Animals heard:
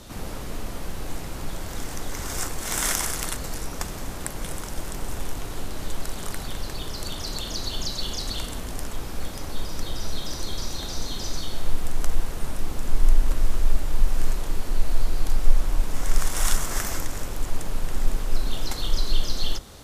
Ovenbird